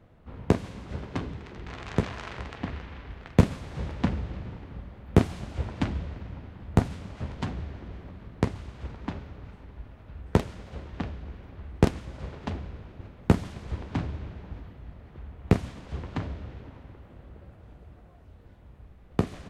Fireworks - Ariccia
From the window of a house that overlooks the side of the bridge, you can hear the fireworks launched from the plain of Vallericcia one side, while on the other they create a counterpoint with the echo of the fires themselves, slamming on the bridge and between its arches. Recorded with Zoom H4n and Schoeps microphones in ORTF technique.
Dalla finestra di una casa che affaccia sul lato del ponte, si possono ascoltare i fuochi d'artificio lanciati dalla piana di Vallericcia da un lato, mentre dall'altro creano un contrappunto con l'eco dei fuochi stessi, che sbatte sul ponte e tra le sue arcate. Registrato con Zoom H4n e microfoni Schoeps con tecnica ORTF.
delay, paesaggio-sonoro, eco, fuochi-artificiali, fireworks, soundscape